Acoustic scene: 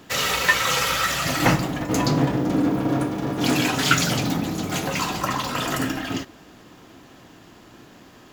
kitchen